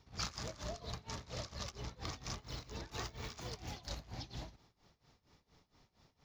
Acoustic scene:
park